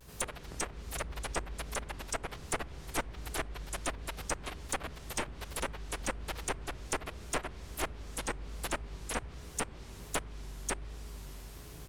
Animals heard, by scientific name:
Eupholidoptera smyrnensis